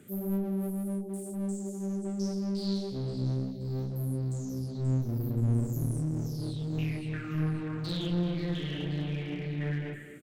soft pad line with synth delay.
strings, techno